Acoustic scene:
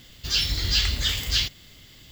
park